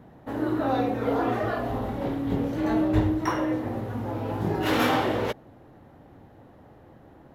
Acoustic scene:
cafe